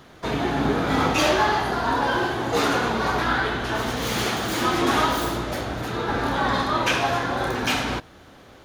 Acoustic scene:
restaurant